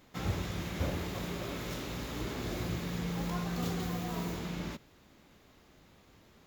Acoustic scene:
cafe